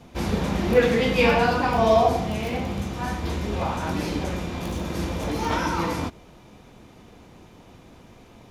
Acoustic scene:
cafe